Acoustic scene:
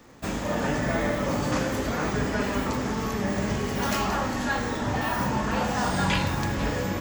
cafe